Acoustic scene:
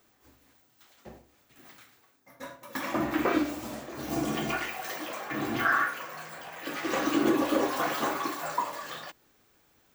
restroom